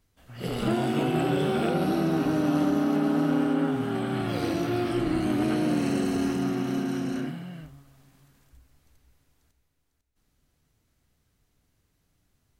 Zombie Choir in Rehearsal
dead, spooky, monster, devil, ghost, evil, halloween, horror, scary